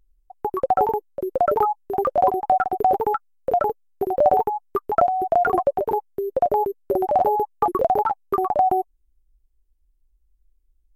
Little Robot Sound
Little robot voice that sounds a lot like Telly Vision (from Chibi-Robo). It's a no-words-voice, so you can use it in videogames or in a kawaii world or wherever you want!
chibi-robo, arcade, soundeffect, artifical, videogame, robot, computer, robotic, video-game, speech, game, littlerobot, sci-fi, voice, kawaii, lo-fi